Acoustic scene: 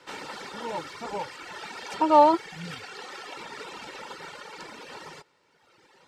park